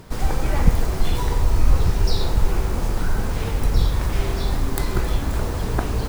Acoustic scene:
park